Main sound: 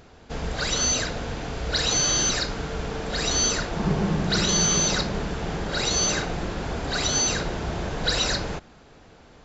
slide rail